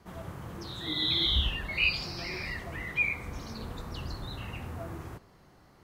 birds voices afternoon
Stereo recording of a sunny spring afternoon in Karlsruhe (Germany).
Recorder: Zoom H2
afternoon, birds, cars, karlsruhe, kids, spring, suburban, suburbia, voices